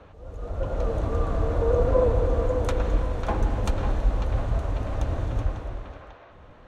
Wind and fire
Windy day in Tuscany, I recorded the blowing wind and the bouncing fireplace.
Raw recording with phone and editing with garageband
LPC